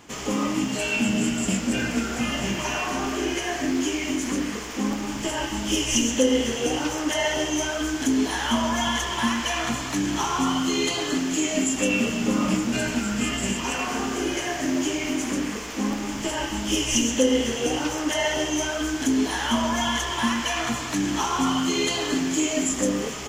Music in room playing through Radio.
Music , in room playing through a radio. slight reverb in order to create and echo effect. Indicating the amount of space within the room.
recording-Radio, room, room-Reverb